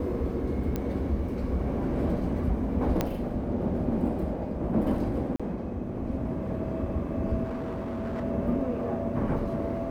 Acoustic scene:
subway